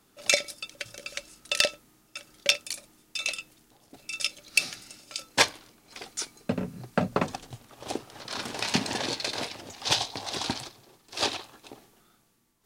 frantic searching
This is the foley sound of someone frantically searching for something in drawers and cupboard as if in a panic or robbery. Recorded with a Shure SM58 and a Marantz digital recorder.